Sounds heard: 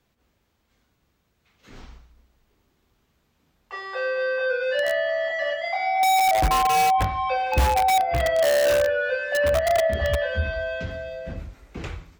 bell ringing, door open close, footsteps